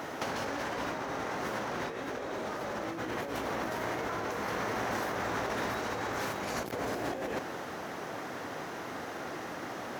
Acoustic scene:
subway station